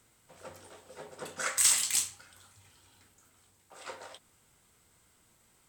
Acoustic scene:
restroom